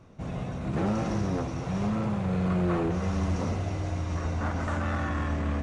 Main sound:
car